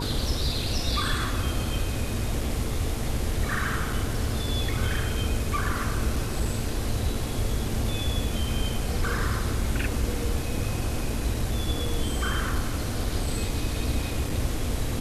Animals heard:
Black-capped Chickadee, Common Yellowthroat, Red-bellied Woodpecker